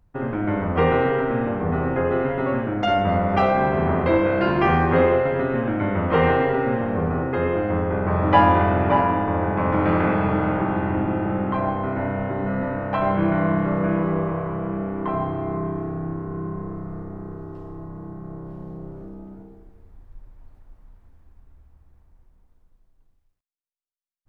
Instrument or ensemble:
solo piano